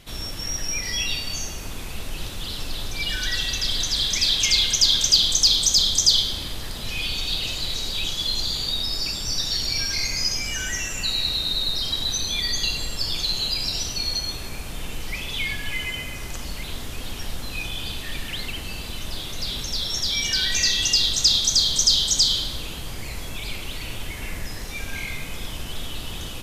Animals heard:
Black-throated Green Warbler, Eastern Wood pewee, Ovenbird, Red-eyed Vireo, Veery, Winter Wren, Wood Thrush